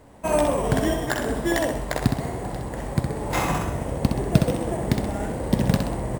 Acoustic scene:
park